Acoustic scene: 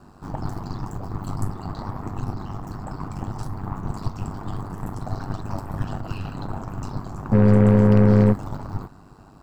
park